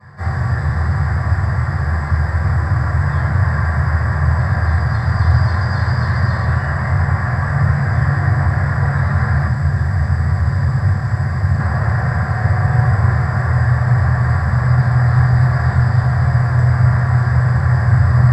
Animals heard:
Ovenbird